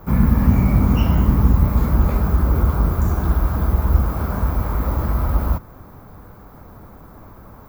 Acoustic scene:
park